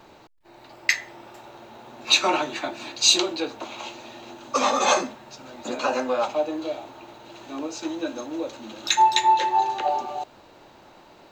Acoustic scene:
elevator